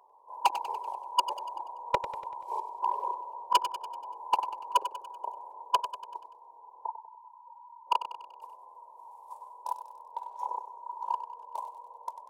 Sticks EQ
Blips of radar with switches and buttons being pressed
switches, server-room, radar